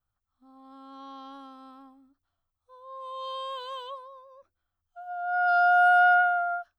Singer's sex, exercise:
female, long tones